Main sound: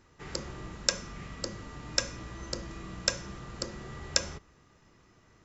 valve